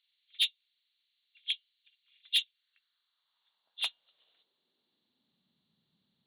noise of a cigarette lighter, recorded using Audiotechnica BP4025, Shure FP24 preamp, PCM-M10 recorder
flame, smoking, tobacco, collection, gas, zippo, disposable, clipper, cigarette, lighter